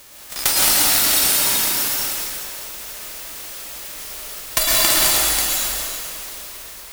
Kuppi rikki / Porcelain cup, small coffee cup, falls and breaks on the floor
Posliinikuppi, pieni kahvikuppi, putoaa ja rikkoutuu lattialle pari kertaa.
Äänitetty / Rec: Analoginen nauha / Analog tape
Paikka/Place: Yle / Finland / Tehostearkisto, studio / Soundfx archive studio
Aika/Date: 13.09.1985